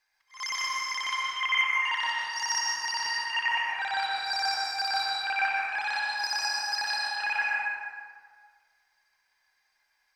an 8 bit arpeggio made on Image Line's Harmor VST plugin(additive synth). using FL Studio as a host.
lobit, 8bit, arp, chiptunes, synth, arpeggio